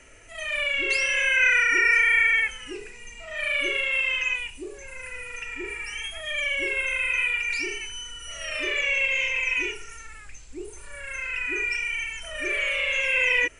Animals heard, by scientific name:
Leptodactylus labyrinthicus, Physalaemus albonotatus